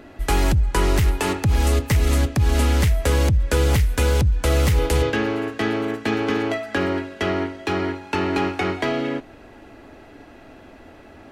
Teaser Background Music
Genre: Synth, Future Bass?
I did compose this on a game project and not accepted because it's not fitting to the game itself as I expected. Regarding to my composition, this should be a short and first version, I'm still thinking to change/improve the melody in the future.
anime, background, future-bass, game, melody, music, synth, teaser, video